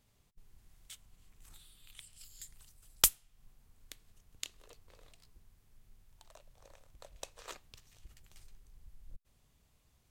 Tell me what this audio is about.
Opening Closing Bottle 2
Sound effect of a plastic carbonated bottle being opened and closed.